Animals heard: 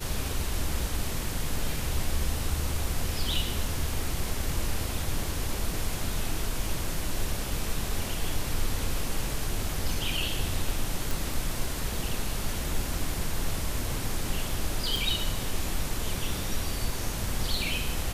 Black-throated Green Warbler, Red-eyed Vireo